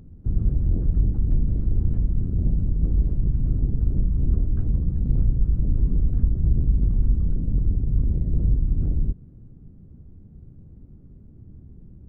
Earthquake produced with some low level Sounds and special Effects like rattling porcelain.
Use a powerful subwoofer to get the full enjoyment of the sound.